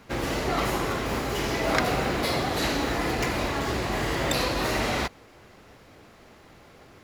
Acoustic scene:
restaurant